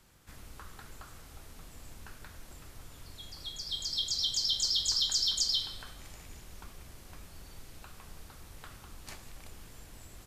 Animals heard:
Golden-crowned Kinglet, Hairy Woodpecker, Ovenbird